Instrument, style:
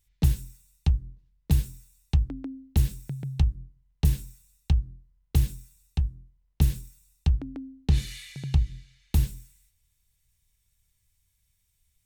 drum kit, rock